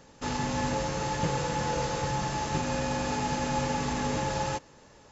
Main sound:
slide rail